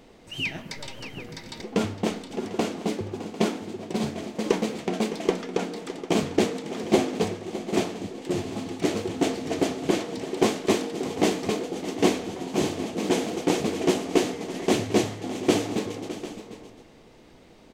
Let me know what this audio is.
Arreglos para batería de Samba :: Arrangements for samba drums
Fragmentos del taller "Arreglos especiales para batería de samba" de Giuliano Lucarini, en el encuentro de batucadas del festival GreDrums en Casavieja.
Sonido de tambores y de voces intentando llevar un ritmo, comentarios del profesor.
Fragments of the workshop "Special arrangements for samba drums" by Giuliano Lucarini, at the meeting of batucadas within GreDrums festival in Casavieja.
Sound of drums and voices trying to keep rhythm, teacher comments.
Microphones: Sennheiser MKE 400 + ZOOM H2
batucada, Casavieja, drums, instrumentos, percussion, samba, Spain, tambores